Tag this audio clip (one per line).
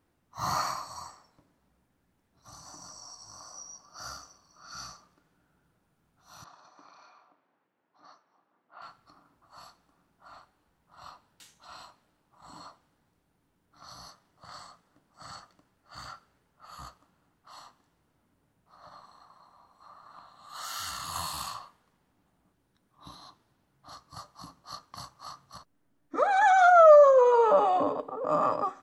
Voz
Gritos
Voice